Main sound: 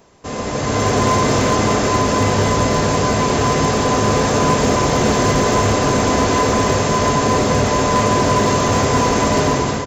fan